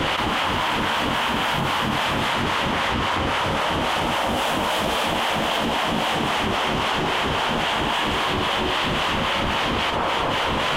FreW.ROCKR
Traffic on freeway recorded from the station, Rockridge
bart, freeway, metro, road, rockridge, station, traffic, usa